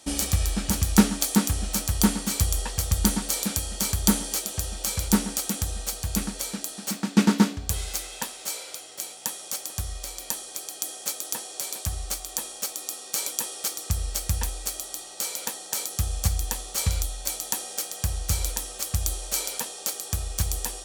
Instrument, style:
drum kit, jazz